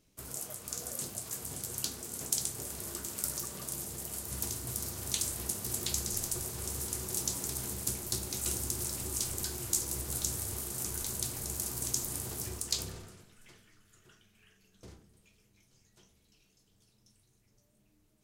Shower On Off
shower turning an & off;
recorded in stereo (ORTF)